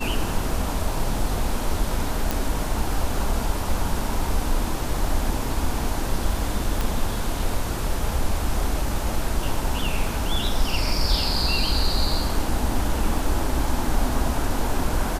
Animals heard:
Pine Warbler, Scarlet Tanager